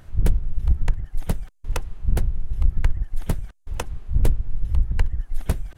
Tracks> Add new> stereo tracks
Paste interesting sound
Effect> progressive variation of the height >
Initial change tempo 131%
Final change: 75%
Effect> Normalize> Maximum Amplitude: 1.0dB
Effect> Change the speed> 50 Percentage change